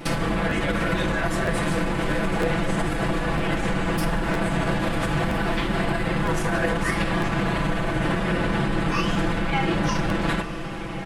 Tren Int. Train Gente Hablando Español
Espaol, Gente, Hablando, Int, Train, Tren